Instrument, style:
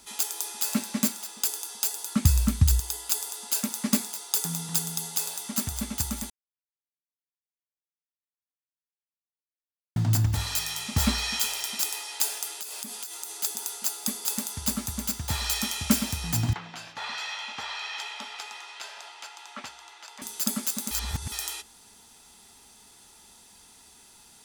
drum kit, jazz